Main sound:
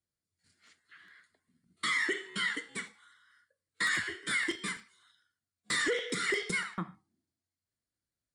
cough